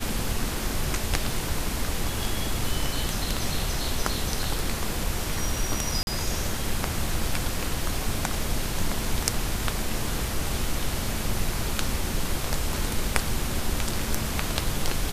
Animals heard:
Black-capped Chickadee, Black-throated Green Warbler, Ovenbird